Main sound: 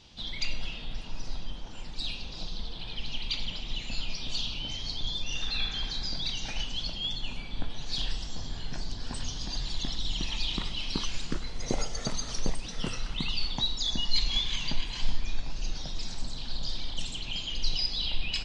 footsteps